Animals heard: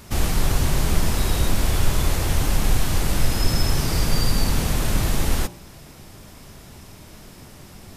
Black-capped Chickadee, Black-throated Green Warbler